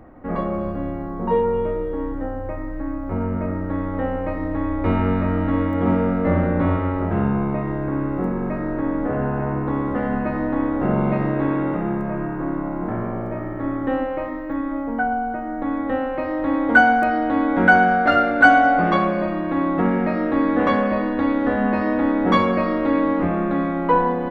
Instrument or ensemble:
solo piano